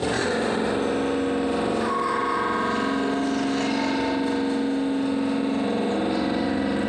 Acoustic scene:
park